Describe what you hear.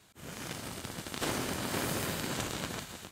Fire Fuse Ignite Flame Mid
burning, Ignite, burn, sizzle, Flame, Fuse, fire, sizzling, frying